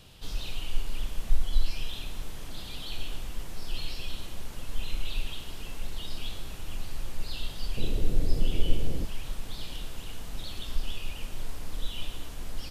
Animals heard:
Ovenbird, Red-eyed Vireo